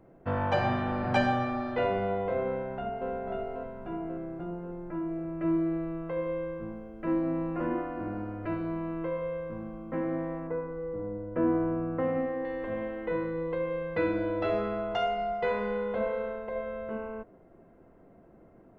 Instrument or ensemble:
solo piano